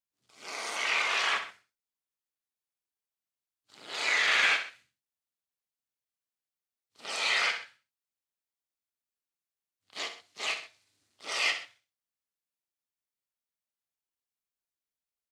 09 - Shaving foam
Spraying of shaving foam. (more versions)